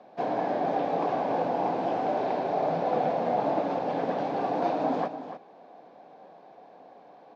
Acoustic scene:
crowded indoor